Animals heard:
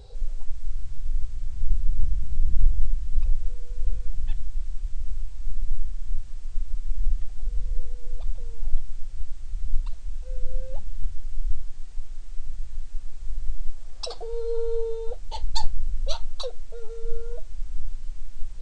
Hawaiian Petrel